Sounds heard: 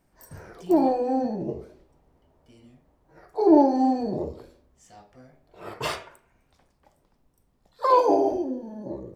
dog, domestic animals and pets, animal